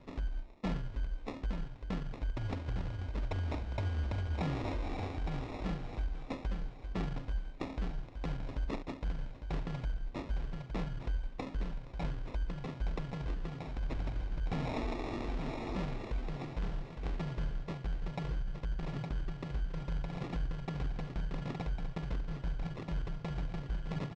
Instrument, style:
drum kit, latin